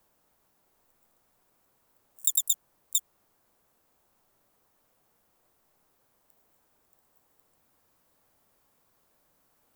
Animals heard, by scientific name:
Eugryllodes escalerae